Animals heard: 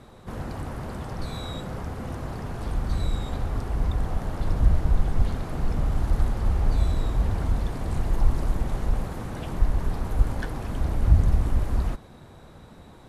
Common Grackle